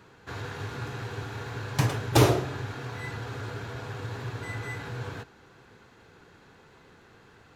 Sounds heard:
microwave